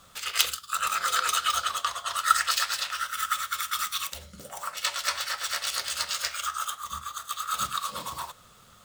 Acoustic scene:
restroom